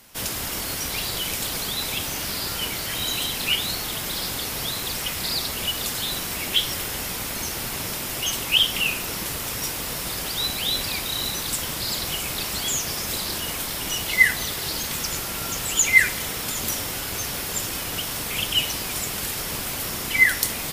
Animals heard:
African Black-headed Oriole, Common Bulbul